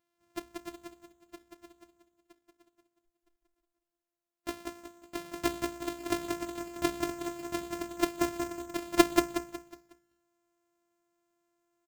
Creepy Guitar-Long Delay
Some spooky sound effects created by using my guitar and a vintage analog delay unit. Long delay.